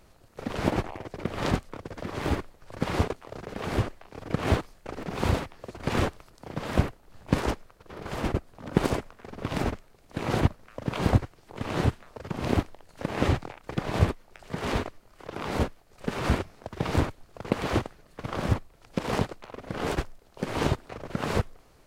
STE-015 snowshoe
Walking in very soft snow while wearing snowshoes.
crunch, foley, snowshoe, snow, walk, winter, geotagged